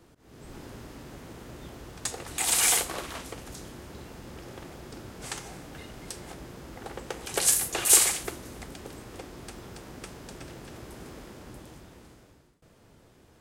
180916 Water gun squirts
Outside, noisy, a few squirts from a water gun.
water, squirt, gun